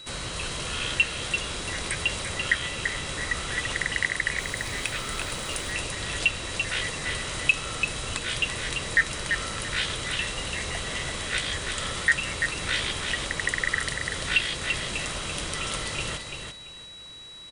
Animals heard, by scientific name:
Boana bischoffi, Scinax perereca, Sphaenorhynchus surdus